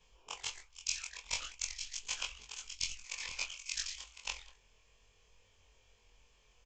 Chinese Stick Remix wah 69
A Chinese Stick percussion played by a drummer and re-mixed with some effect like wah-wah and phaser.